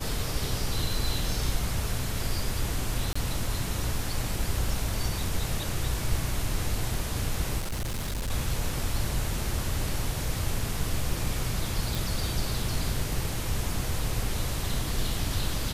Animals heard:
Black-throated Green Warbler, Ovenbird, Red Crossbill